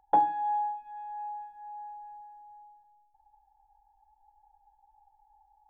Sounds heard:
piano, keyboard (musical), musical instrument, music